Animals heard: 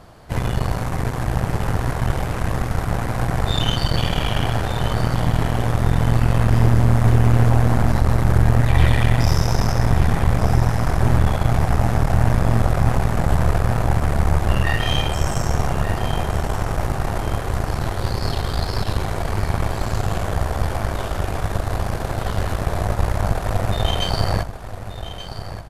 Common Yellowthroat, Wood Thrush